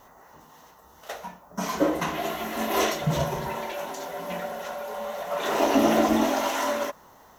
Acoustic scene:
restroom